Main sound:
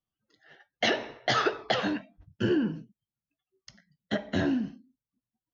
throat clearing